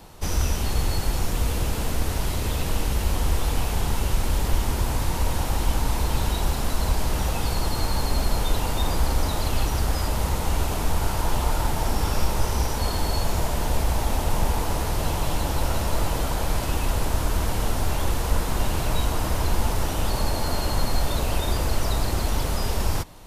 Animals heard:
Black-throated Green Warbler, Red-eyed Vireo, Winter Wren, Yellow-rumped Warbler